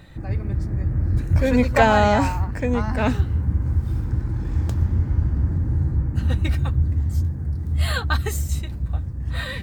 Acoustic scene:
car